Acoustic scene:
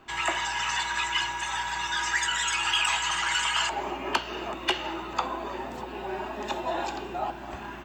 cafe